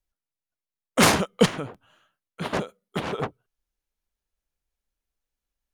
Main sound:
cough